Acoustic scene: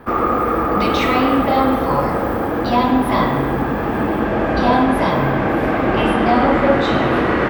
subway station